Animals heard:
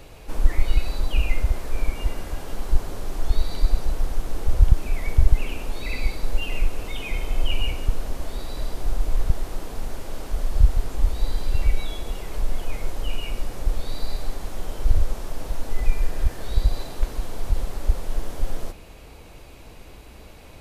American Robin, Hermit Thrush, Wood Thrush